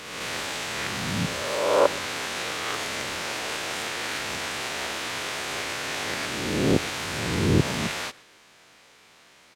A peaceful, and much-needed July rain in the Midwest. Marantz PMD661 and two Sennheiser ME66s were set up in deep woods recording this around 5:00 in the afternoon. Some distant thunder, and a singing bird highlight this slice of summer life in the Illinois forest. Complete with individual drops hitting the windscreen on the microphones. Recorded on Jluy 5th, 2016.